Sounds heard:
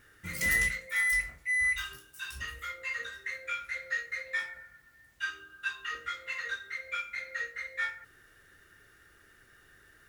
microwave, phone ringing